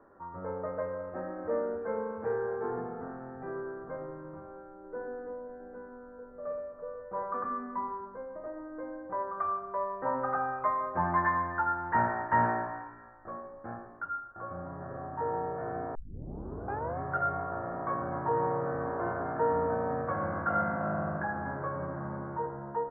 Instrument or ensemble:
solo piano